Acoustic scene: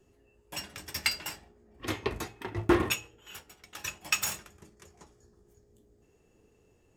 kitchen